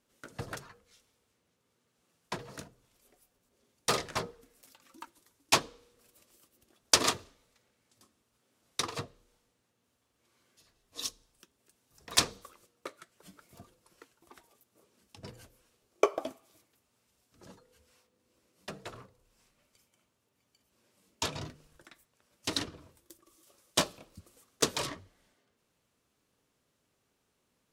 Assorted can foley
Food cans being handled
foley, dead-season